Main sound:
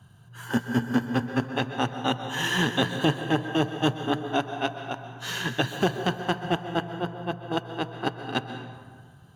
laughter